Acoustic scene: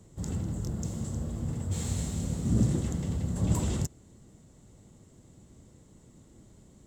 bus